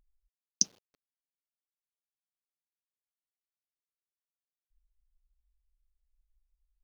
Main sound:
cough